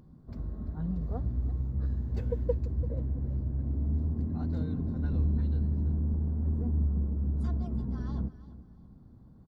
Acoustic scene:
car